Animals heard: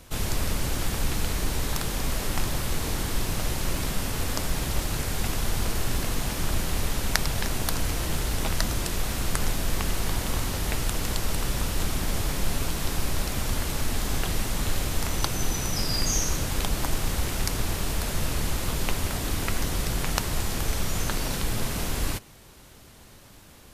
Black-throated Green Warbler, Brown Creeper